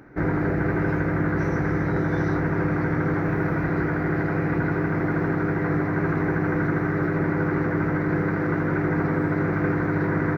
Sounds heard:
microwave